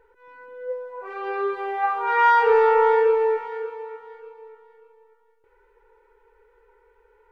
An effected trumpet.
fx, trumpet